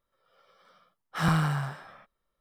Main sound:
sigh